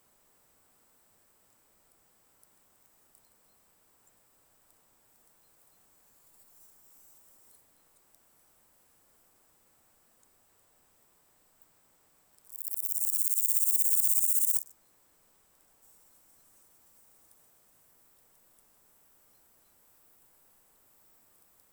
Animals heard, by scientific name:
Omocestus antigai